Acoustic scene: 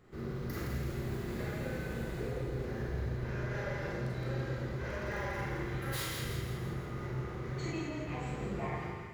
subway